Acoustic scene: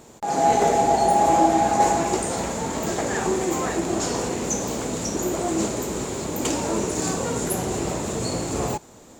subway station